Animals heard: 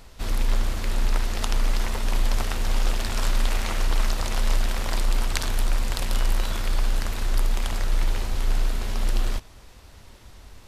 Hermit Thrush